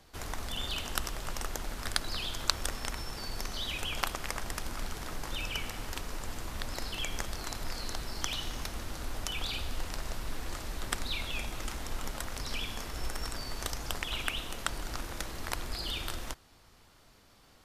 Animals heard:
Black-throated Blue Warbler, Black-throated Green Warbler, Red-eyed Vireo